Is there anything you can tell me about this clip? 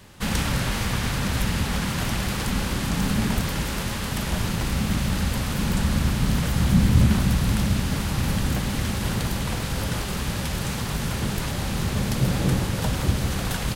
NYC Rain 2- close perspective, thunder distant, traffic
NYC Rain Storm; Traffic noise in background. Rain on street, plants, exterior home.Close Perspective
NYC, Rain, Storm, Thunder, Weather